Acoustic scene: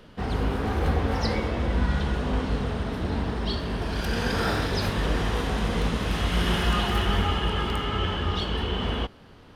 residential area